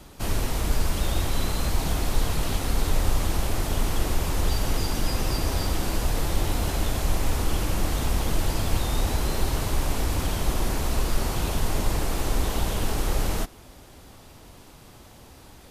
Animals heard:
Eastern Wood pewee, Yellow-rumped Warbler